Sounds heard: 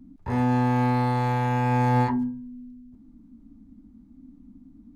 bowed string instrument, musical instrument, music